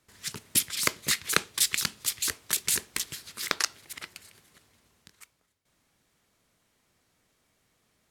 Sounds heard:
domestic sounds and home sounds